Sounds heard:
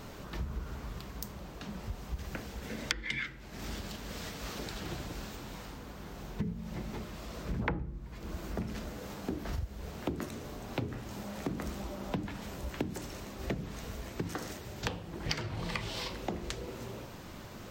door open close, footsteps, wardrobe drawer open close